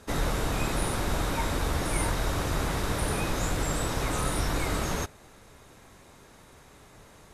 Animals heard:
Steely-vented Hummingbird